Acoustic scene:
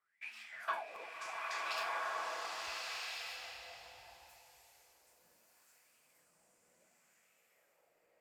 restroom